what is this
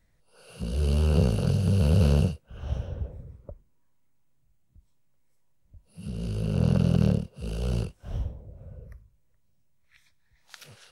rocco russa
my dog snoring
snore, dog